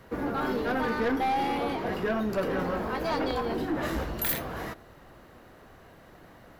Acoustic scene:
crowded indoor